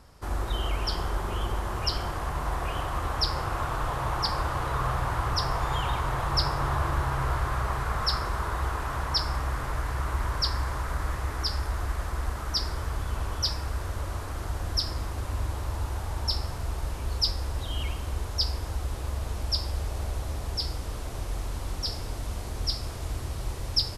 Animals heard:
Eastern Phoebe, Great Crested Flycatcher, Yellow-throated Vireo